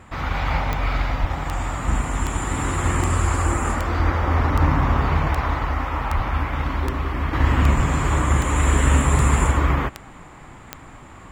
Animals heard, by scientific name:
Tettigonia cantans